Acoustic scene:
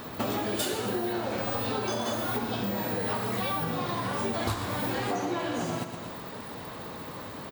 crowded indoor